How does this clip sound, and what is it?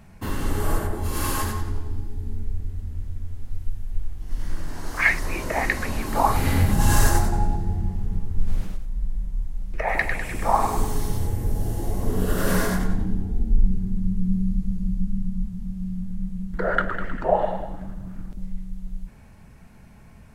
I see dead people horror sound
I recorded myself running my fingers across a metal radiator, and myself saying I see dead people. I then edited it on audacity
creepy, dead, demon, devil, drama, eerie, evil, fear, fearful, ghost, gothic, Halloween, haunted, horror, I, I-see-dead-people, metal, mystery, nightmare, paranormal, people, phantom, radiator, scary, see, sinister, spectre, spooky, terror, thriller